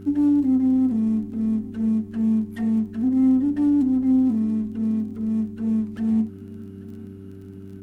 Native American Style Flute Bamboo Low A3 Riff
A simple yet familiar riff on a Low A3 Native American Bamboo Flute. I tried to make it so it would loop. This is part of project that I am working on that involves several flutes. If you use this as backing for your piece, please share it.
Bamboo, Native